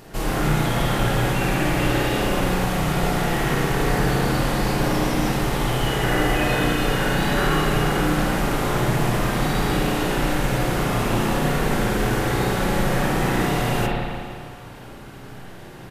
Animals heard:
Hermit Thrush, Northern Parula, Red-winged Blackbird